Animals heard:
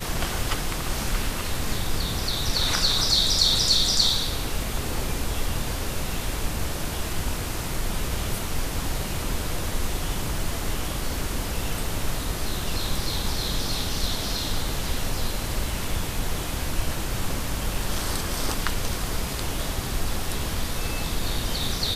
Hermit Thrush, Ovenbird